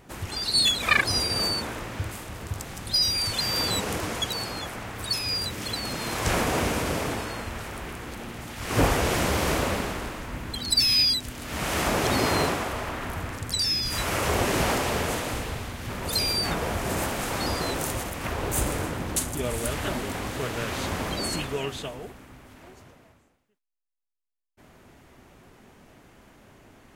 Seagull Show [Beach Sipar, Mošćenička Draga, Croatia, 2019-09-12]
#NATURE
Recording of the dancing seagulls during their dinner time.
Nagranie rozkrzyczanych mew podczas kolacji :)